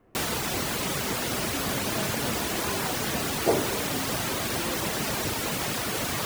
The sound of competitive boules during the French National Championships 2007. Includes the sounds of boules hitting each other and the backboard as well as the voices of the players.
atmosphere, field-recording, france, boules, ambience, speech